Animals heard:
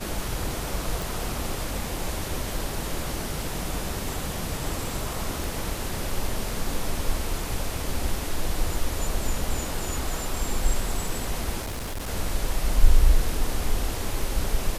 Golden-crowned Kinglet